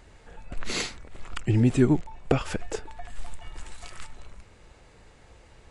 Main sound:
cowbell